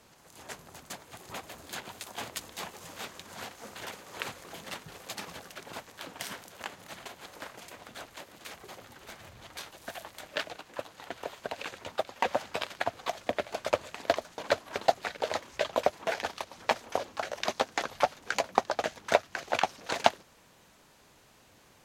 Horsewagon horse walking slowly ext
Horsewagon from 18th century